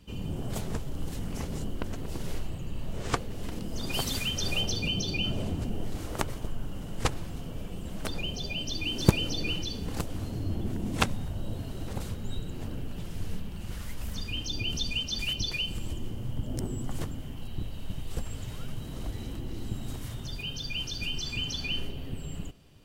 Flag Flapping and Birds 1
Birds and nature ambience throughout recording.